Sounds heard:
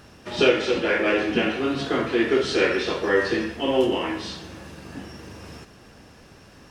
subway and metro and underground, human voice, rail transport, vehicle